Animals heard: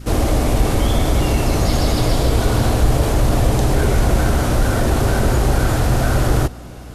American Crow, Eastern Towhee